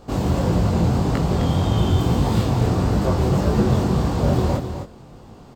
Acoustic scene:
subway